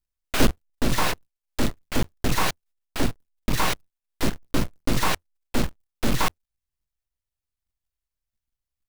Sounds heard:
scratching (performance technique), musical instrument, music